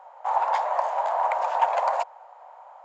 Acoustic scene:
park